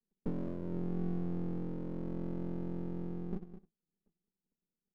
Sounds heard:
bowed string instrument, musical instrument, music